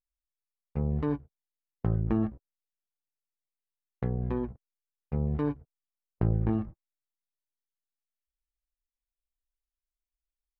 and create your own disco bass loop
Cut and glue :-)
Tones : B , D , A